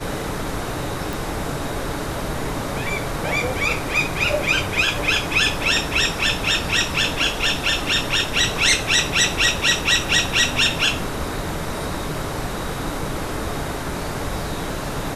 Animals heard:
Roadside Hawk